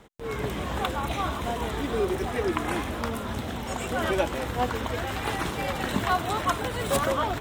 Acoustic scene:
park